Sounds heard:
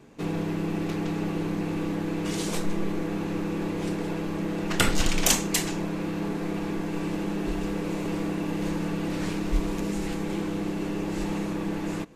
microwave, window open close